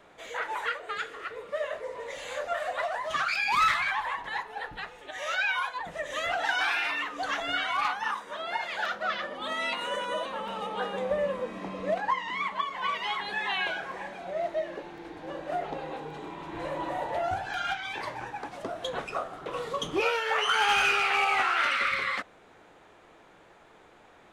Haunted House Tour
A high quality stereo wave file recording of walking through a high end Haunted House with guests that REALLY scream! It was recorded using a Sony MD Recorder with a Sony ECM-MS907 Digital Microphone. This is a complete walkthough and is almost 10 min long! Girls have high pitched screams when jumped at. One of my favorite recordings!
fright, halloween, haunted, house, scary, scream, tour, walkthrough